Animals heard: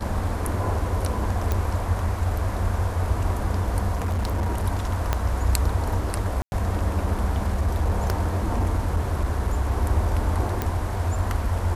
unidentified bird